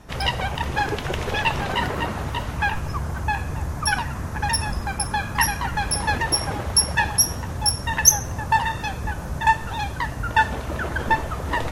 coot concert
A mono recording of a large group of coots (fulica atra) playing in water on a pond near Paris / Marne -la-Vallée. AT3031+Sharp MD-MT80
ambience, fulica-atra, mono, coot, bird, pond, field-recording